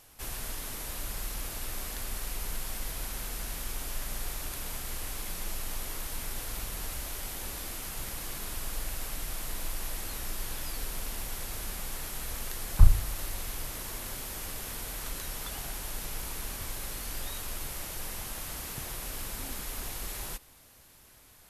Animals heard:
Eurasian Skylark, Hawaii Amakihi